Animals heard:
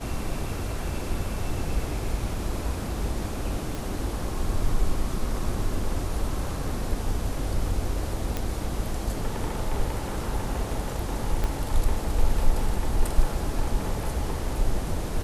Yellow-bellied Sapsucker, unidentified bird